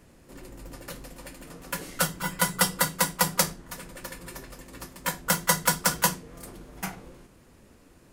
golpes cafetera 1
shop, bar, coffe, things